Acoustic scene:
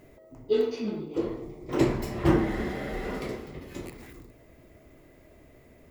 elevator